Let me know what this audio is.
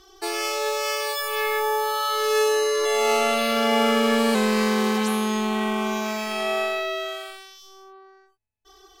DivKid 4 Voice Ambient Reel - DRY ONLY
Created by DivKid for use in the Make Noise soundhack Morphagene.
There are Dry-Only, FX-Only, and Mix versions of this Reel in the pack.
Patch Walkthrough
The patch starts with the Qu-Bit Chance providing discrete random values (sample and hold) going into an Instruo Harmonaig. This takes the stepped random voltages and quantizing them to a given scale. I put in the notes C D Eb F G Ab Bb which is a C natural minor scale, the relative minor of Eb major (for anyone that's curious). However like most of my modular work I didn't actually tune the oscillators to anything specific. So treat the scale as a pattern of intervals not a set of specific notes. The quantized notes then form 4 voice chords giving us a root, third, fifth and seventh CV output that will be diatonic following the scale pattern, meaning the third will be major or minor, the seventh major, minor or dominant and the fifth natural or diminshed to suit the scale.